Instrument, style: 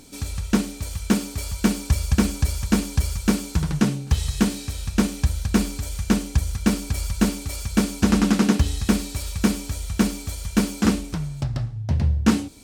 drum kit, jazz